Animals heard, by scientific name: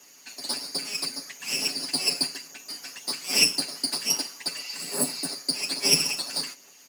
Dendropsophus minutus, Dendropsophus nanus, Leptodactylus podicipinus, Scinax fuscovarius